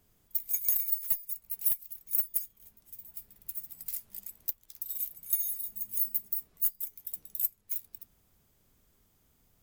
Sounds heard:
keys jangling, domestic sounds and home sounds